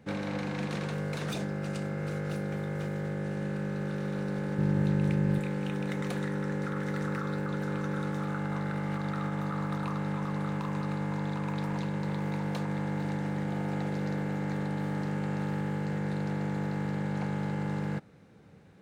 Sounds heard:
coffee machine